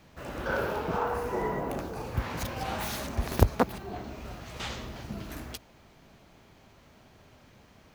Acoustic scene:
crowded indoor